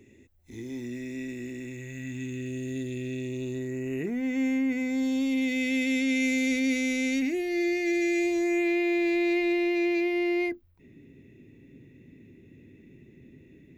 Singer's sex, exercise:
male, long tones